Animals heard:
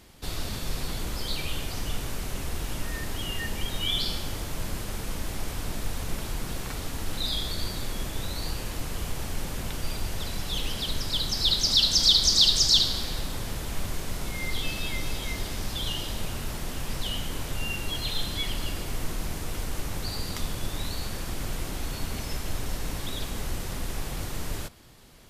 Blue-headed Vireo, Eastern Wood pewee, Hermit Thrush, Ovenbird, Red-eyed Vireo